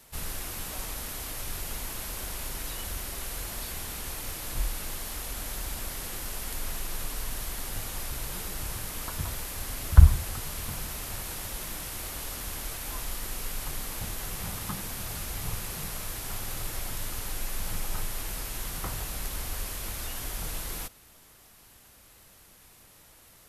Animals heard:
Hawaii Amakihi